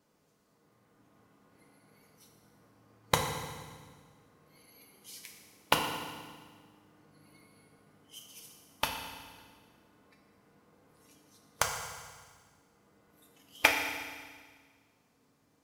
Lump hammer (wooden handle) being handled in various ways. Close mic with Tascam DR100. Cleaned up a bit (light compression).